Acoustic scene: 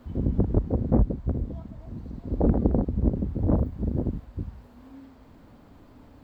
residential area